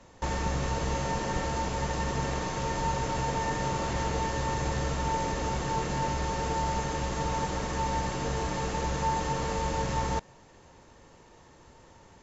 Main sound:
fan